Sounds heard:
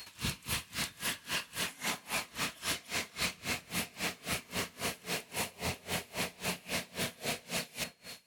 train, rail transport, vehicle